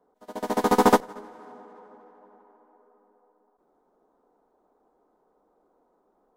140 BPM FX Dubstep Chopper Twist
Genre: Dubstep
Type: FX
Made with NI Massive